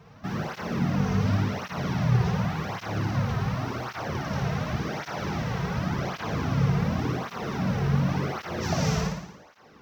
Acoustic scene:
residential area